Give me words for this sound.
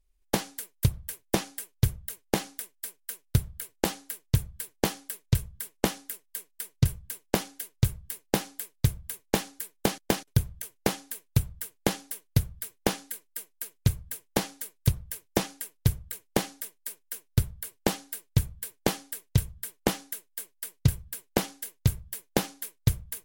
7-4 beat a ext
A drum pattern in 7/4 time. Decided to make an entire pack up. Any more patterns I do after these will go into a separate drum patterns pack.
7, 7-8, 8, drum, full, kit, pattern